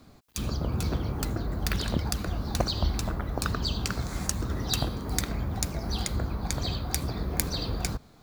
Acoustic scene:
park